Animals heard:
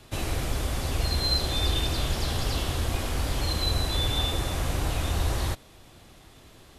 Black-capped Chickadee, Ovenbird